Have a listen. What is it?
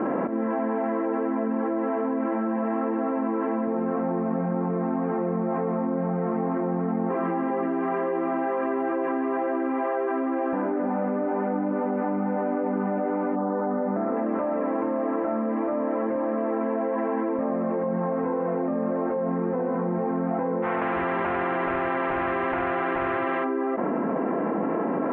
Deep flow
deep, pattern, Random, sample, sound